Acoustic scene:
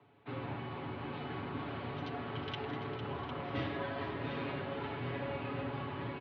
restaurant